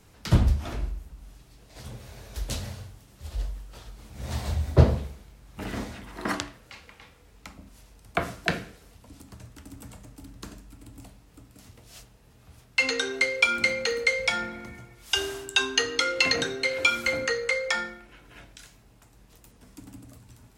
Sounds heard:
keyboard typing, phone ringing, window open close